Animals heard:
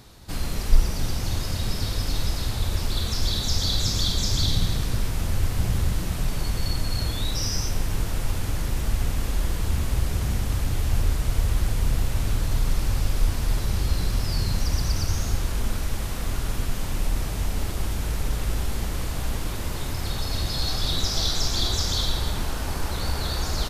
Black-throated Blue Warbler, Black-throated Green Warbler, Hooded Warbler, Ovenbird